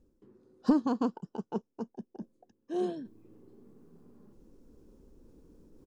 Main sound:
laughter